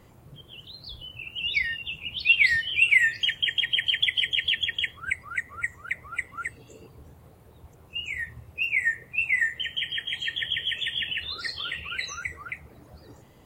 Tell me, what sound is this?
Spfd lake bird song
Bird song recorded at Springfield Lake in Springfield Missouri U.S.A.
ambience, birds, field-recording, nature, outdoors